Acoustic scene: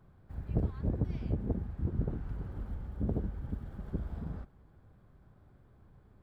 car